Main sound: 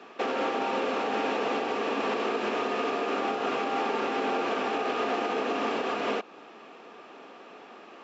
fan